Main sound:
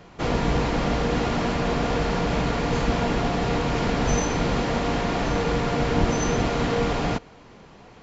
fan